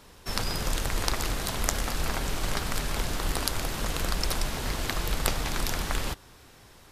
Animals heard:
Black-throated Green Warbler